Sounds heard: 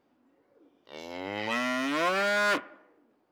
livestock and farm animals and working animals, animal